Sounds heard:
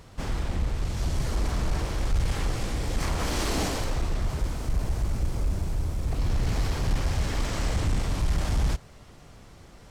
ocean, water